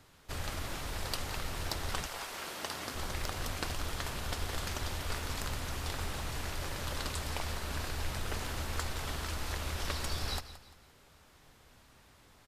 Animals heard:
Ovenbird